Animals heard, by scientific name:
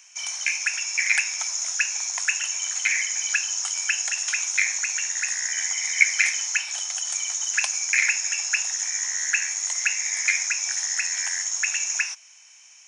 Leptodactylus podicipinus, Pithecopus azureus